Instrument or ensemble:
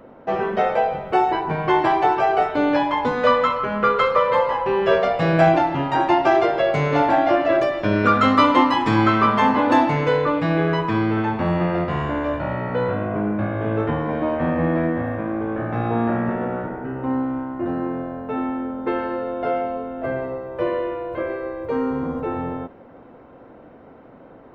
solo piano